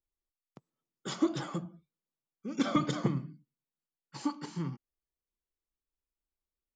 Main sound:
cough